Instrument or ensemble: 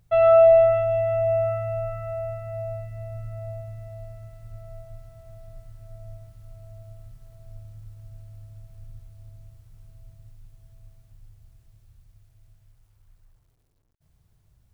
grand piano